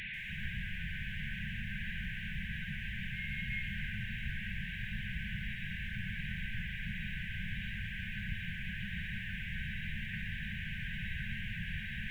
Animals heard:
Buff-breasted Wren, Goeldi's Antbird, Gray-fronted Dove, Paradise Tanager, Ringed Woodpecker